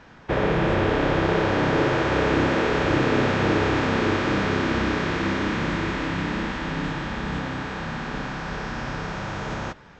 Dark ambient drone created from abstract wallpaper using SonicPhoto Gold.
img2snd, atmosphere, sonification, drone, dare-22, dark, ambient